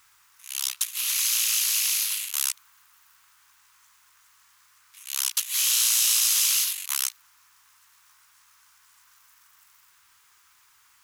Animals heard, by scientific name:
Arcyptera fusca